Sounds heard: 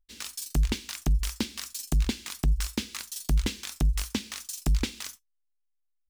drum kit, percussion, musical instrument, music